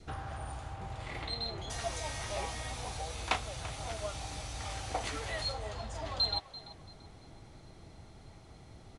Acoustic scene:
bus